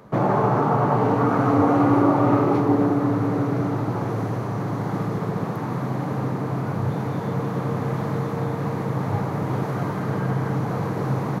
An airplain Flighting over the boat.